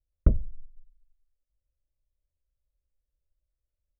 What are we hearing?
KickDrum PlasticTrashBinPlusAboxChirp
This was for a dare, not expected to be useful (see Dare-48 in the forums). The recorded sound here was a plastic trash bin being hit with something (can't remember what). The mixed sound was a generic drum sound I created in Analog Box 2, with low frequencies and a quick down-sweep -- not much more than a thud, really. A lot of editing was done in Cool Edit Pro. Recording was done with Zoom H4n.
kick, bass-drum, drum, kick-drum, drumkit, ElAcHo, Dare-48, percussion, fake, trash-can